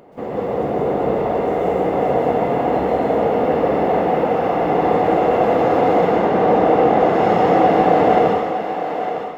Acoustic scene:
subway station